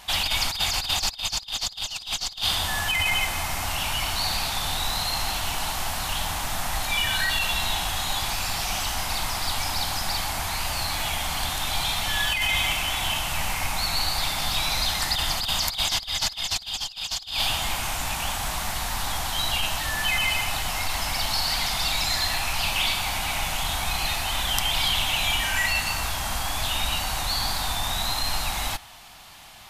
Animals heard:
Black-throated Blue Warbler, Blackburnian Warbler, Eastern Wood pewee, Ovenbird, Red-eyed Vireo, Rose-breasted Grosbeak, Veery, Wood Thrush